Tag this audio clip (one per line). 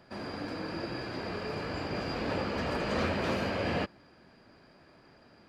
Doors
field-recording
interior
journey
London
London-Underground
Subway
train
Travel
tube
tunnel
Underground